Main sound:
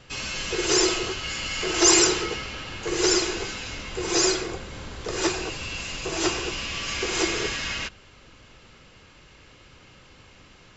slide rail